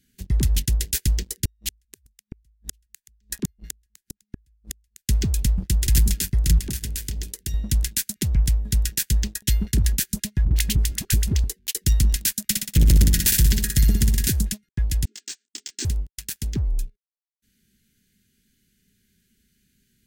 une chansson pr dancer